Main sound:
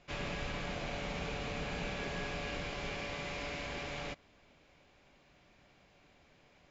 pump